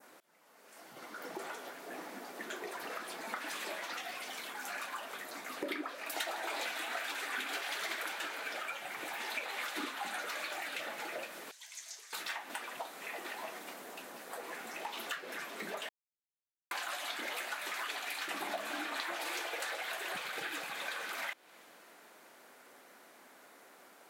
Sea waves in a cave
I climbed down a narrow rock cave to record the eerie sounds of waves and water pouring in and out of the cave. It seems like it's never exactly the same sound. Good for setting ambiance in a cave for your treasure hunting pirate movie or audiobook.
ambient, italy, Sardinia, rocks, beach, wave, hollow, sea, field-recording, water, cave, nature, foley, ambiance, Mediterranean